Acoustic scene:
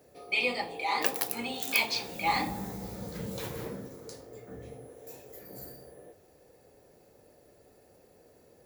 elevator